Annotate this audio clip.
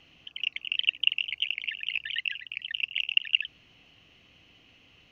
frogs in the ditch along Jonkershoek Road, Stellenbosch, Western Cape